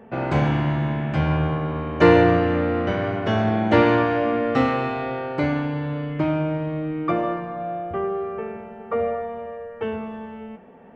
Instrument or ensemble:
solo piano